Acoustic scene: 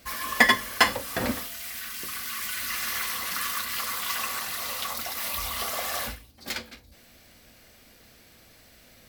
kitchen